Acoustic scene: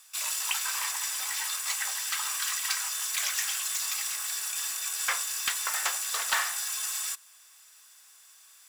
kitchen